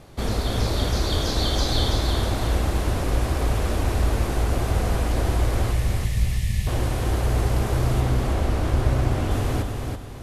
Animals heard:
Ovenbird